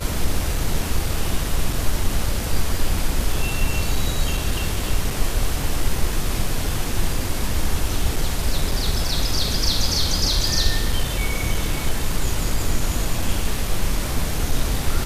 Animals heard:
Black-capped Chickadee, Hermit Thrush, Ovenbird